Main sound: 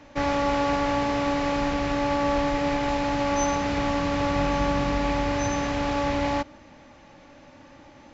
fan